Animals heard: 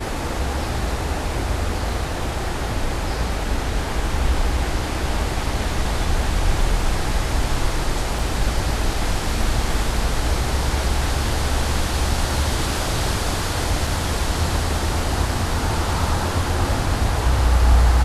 unidentified bird